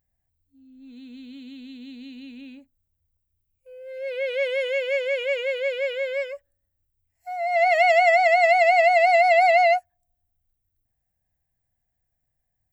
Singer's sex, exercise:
female, long tones